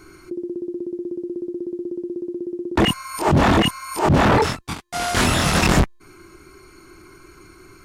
marimba trill grunt glitchese
Casio CA110 circuit bent and fed into mic input on Mac. Trimmed with Audacity. No effects.
Circuit, Casio, Table, Hooter, Bent